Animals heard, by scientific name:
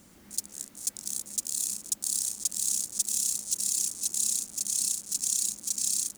Chorthippus mollis